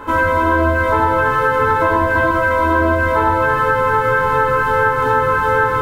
Quilty's 4-Peice Orchestra 4
Similar to #1 but (softer) different in a way. Just another synthy thingy.
ambient, melody, new-age, orchestral, sad